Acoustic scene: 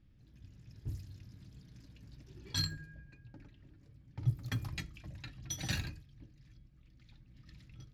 kitchen